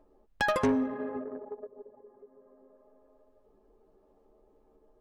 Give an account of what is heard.
Generic unspecific arftificial sound effect that can be used in games to indicate some action was sucessfully fulfilled
effect, game, jingle, sucessful